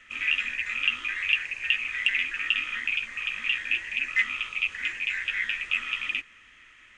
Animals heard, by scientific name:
Boana bischoffi, Leptodactylus latrans, Scinax perereca, Sphaenorhynchus surdus